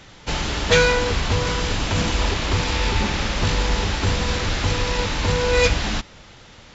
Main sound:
slide rail